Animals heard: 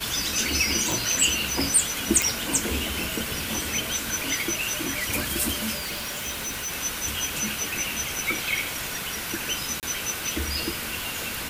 Speckled Mousebird